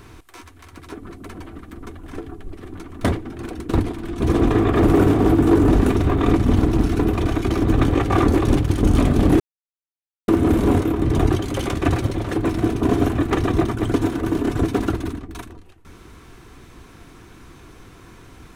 Cart Iron
A wooden book cart rolls on a rough iron library floor.
field-recording, cart